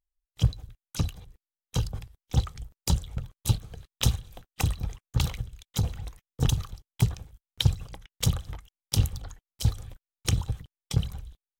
Footstep Water
Footsteps recorded in a school studio for a class project.
feet, foot, footstep, footsteps, step, steps, walk, walking